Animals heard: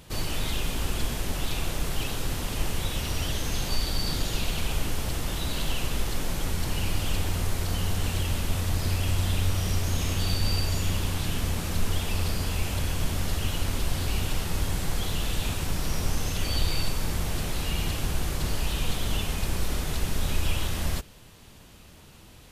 Black-throated Green Warbler, Red-eyed Vireo